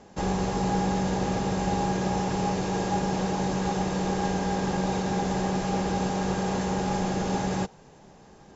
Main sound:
pump